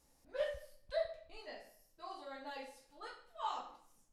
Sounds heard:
female speech and woman speaking, yell, speech, human voice, shout